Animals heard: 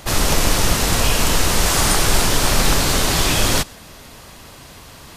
Red-eyed Vireo